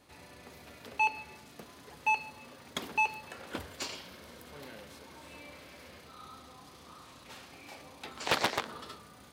Grocery store cash register
Sounds at a grocery store checkout complete with beeps and some music in the background. The cashier first greets the customer with a "Bonjour/Hi" a typical bilingual greeting in Quebec. The sounds near the end are the customer (me) pushing the cart away from the cash with the next client's beeps heard a little more faintly.
Recorded on a Samsung Galaxy S3
shop, grocery